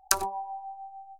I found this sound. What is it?
synth KS 03
Synthesis of a kind of piano, made by a Karplus-Strong loop.